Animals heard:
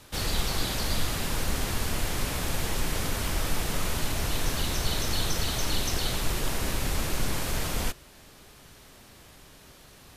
Ovenbird